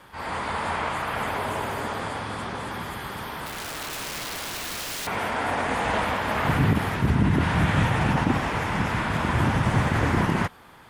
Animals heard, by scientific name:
Myopsalta mackinlayi